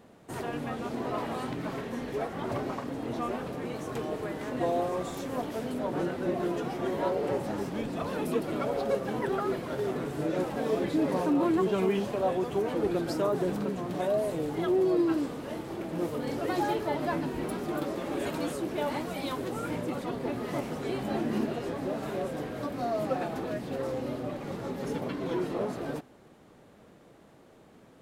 The ambiance of the famous Strasbourg christmas market, known as one of the oldest in the world (first edition took place in 1570) and the city's biggest touristic event, gathering thousands of people downtown for one month at the end of every year. I took my zoom h2n in different places, capturing a slightly different mood each time. expect lots of crowd sounds, background music, street atmosphere and... a lot of different languages (french, german, spanish, english.... All recordings made in MS stereo mode (120° setting).